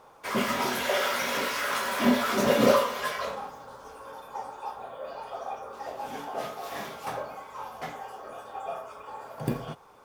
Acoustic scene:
restroom